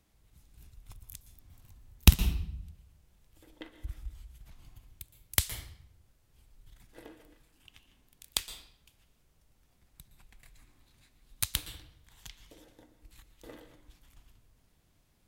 Cracking Sticks One
Sound of popping or crackling wood, log, or kindling burning in a fire. Recorded on a Rode mic and Zoom H4N Pro.
burn, crack, crackle, fire, fireplace, flames, kindling, pop, snap, wood